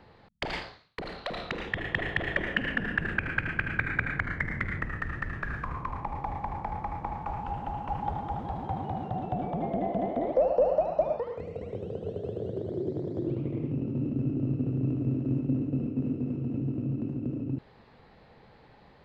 Wet Cork Membrane
The sound of a cube of alien cork bouncing on a membrane.
bubble, cork, electronic, experimental, pop, resonant, snap, synth